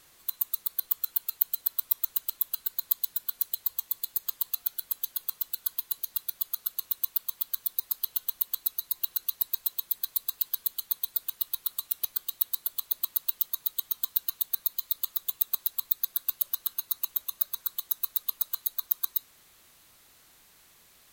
watch-ticking-contact-mic
Recording of an automatic mechanical watch ( Breitling Chronomat GMT )ticking using a contact mic.
Breitling Chronomat GMT.
Oyster Contact Mic
Astbury, Breitling, Chronomat, GMT, automatic-watch, beat, clack, clock, clock-ticking, clockwork, mechanical-watch, passing-time, pulsate, pulse, running, tap, tapping, tic, tick, tick-tock, ticking, ticktock, time, timepiece, wall-clock, watch, watch-ticking